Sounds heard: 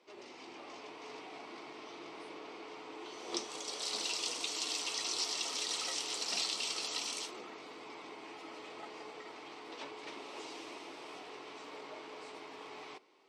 microwave, running water